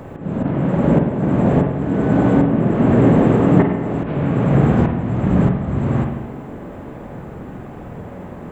MISC S Fireworks 001
This is a stereo recording of distant fireworks on the 4th of July in Los Angeles. Some partiers' voices, and the occasional helicopter mar the otherwise nice recording.
Recorded with: Audio Technica BP 4025, Sound Devices 702t
battle, boom, cheers, crowds, explosions, fireworks, holiday, impact, july, new-year, war